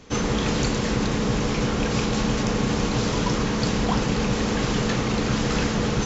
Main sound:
pump